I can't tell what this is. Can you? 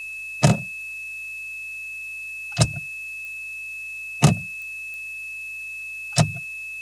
renault kangoo 1.6 16v foley turn signals lever mono NTG3
This sound effect was recorded with high quality sound equipment and comes from a sound library called Renault Kangoo 1.6 16V which is pack of 227 high quality audio files with a total length of 142 minutes. In this library you'll find various engine sounds recorded onboard and from exterior perspectives, along with foley and other sound effects.
16v, automobile, button, car, click, engine, foley, gas, gui, kangoo, lever, renault, signal, signals, turn, vehicle